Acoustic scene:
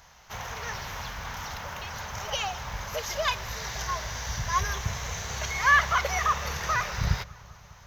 street